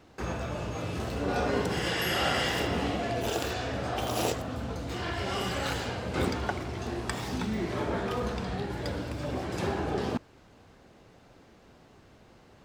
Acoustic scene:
restaurant